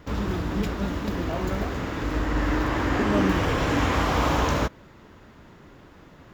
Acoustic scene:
street